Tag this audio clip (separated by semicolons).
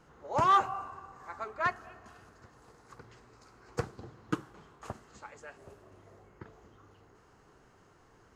football; soccer